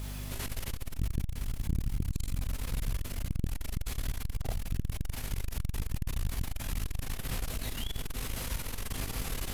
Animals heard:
House Finch